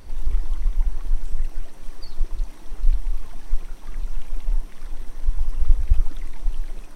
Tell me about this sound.
Caida de rio
Lo grabe en un rio cerca de UIO-Ecuador.